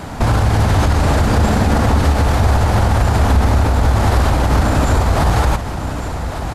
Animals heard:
unidentified bird